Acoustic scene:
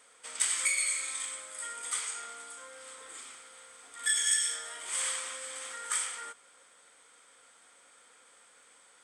cafe